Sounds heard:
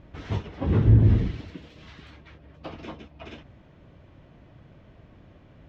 keyboard typing